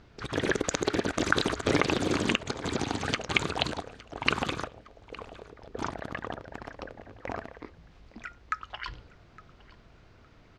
slurpy sounds 3
floop, gush, slurp, water